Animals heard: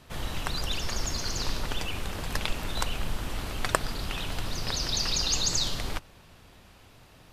Chestnut-sided Warbler, Red-eyed Vireo